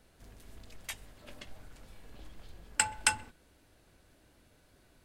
Break check at a station, echoey announcements in Russian. Yerofey Pavlovich station
On platform. Train break check, metal-on-metal. Mallets hitting train parts. Bright cling sounds and mellow klongs. Echoey announcements. Someone asks if I'm Russian. Recorded with Tascam DR-40.
bright, field-recording